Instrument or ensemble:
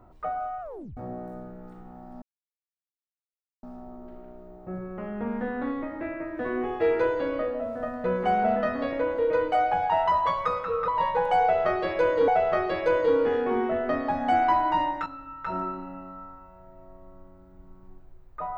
solo piano